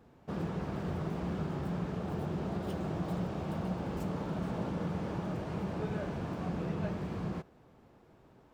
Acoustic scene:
subway station